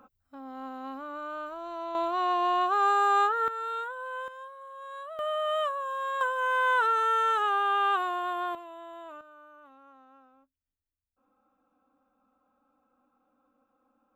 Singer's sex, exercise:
female, scales